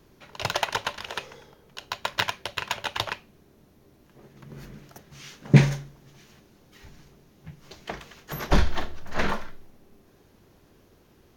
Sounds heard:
keyboard typing, window open close